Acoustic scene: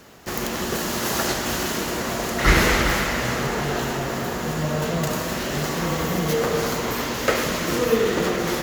subway station